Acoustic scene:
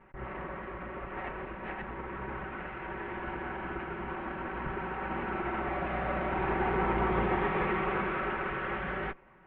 street